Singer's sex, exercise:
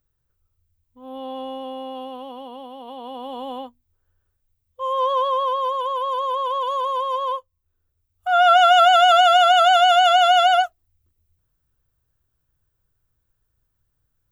female, long tones